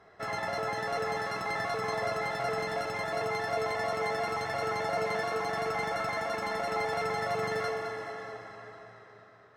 Sak tempo increased arp (85-180bpm)
arp, time-streched, sci-fi, sakura, loop, synth, electronic, uprise, arpeggio